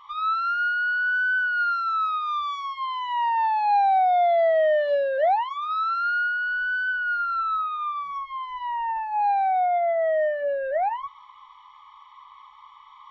Police Car Siren USA
The dreaded sound of a police car before you get pulled over. Recorded on an iPad using an Audio Technica boom mic.
Getting-pulled-over, Police-pull-Over, Police-Car, Police-Siren